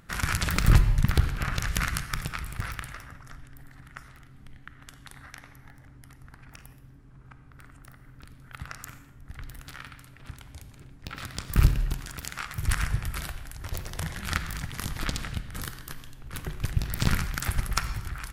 Rocks Crumbling from room or cave
This is a sound to emulate cracks on a wall as they happen or rocks falling off a cave or earthquake aftermath.
Simply by holding my Olympus ws600 against a lamp with beeds and crumbling hard plastic on the other then I uploaded the file to audicity and added the Gverb effect to make it sound from a short distance and converted the file to mono as well :)